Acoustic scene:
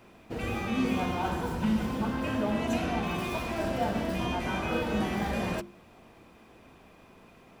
cafe